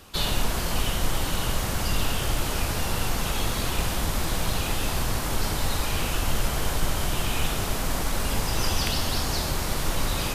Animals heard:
Chestnut-sided Warbler, Red-eyed Vireo